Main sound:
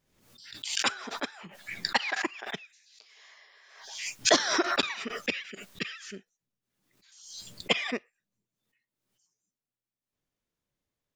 cough